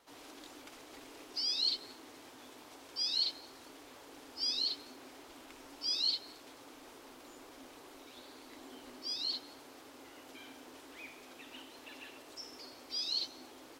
rock sparrow
A mono recording of Petronia petronia. Ariège, France.
field-recording, bird, rock-sparrow, mono, petronia